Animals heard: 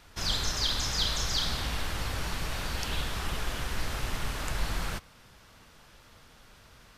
Ovenbird, Red-eyed Vireo